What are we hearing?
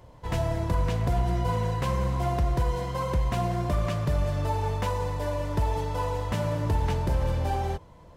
Hello and welcome!
Before creating my game, I've created music.
Unfortunately, it turned out that the created music does not match the atmosphere of the game I'm working on in any way.
If you think that the soundtracks might be useful to you, please use it!
I am 1 dev working on the game called Neither Day nor Night.
Check it out!
(And preferably a link to the Steam or Twitter if possible!)
Enjoy, and have a good day.
#NeitherDaynorNight #ndnn #gamedev #indiedev #indiegame #GameMakerStudio2 #adventure #platformer #action #puzzle #games #gaming